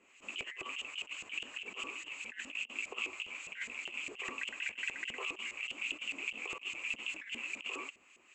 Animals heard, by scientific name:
Boana bischoffi, Boana faber, Leptodactylus latrans, Sphaenorhynchus surdus